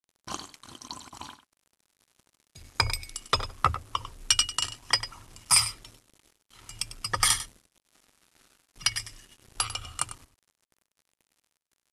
water cups and spoons
I needed the sound of someone rinsing watercolour brushes in a jar of water and also rattling a teaspoon in a cup. This is exactly what the recording is, captured with a Shure Sm58 and a Marantz hard drive digital recorder.
teacups, water, theatre, video, brushes, cinema, fx, painting, sound-effects, film